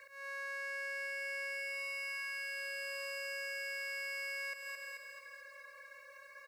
buzzring1-chiptone
8-bit, 8bit, arcade, chip, chippy, chiptone, decimated, game, lo-fi, retro, vgm, video-game, videogame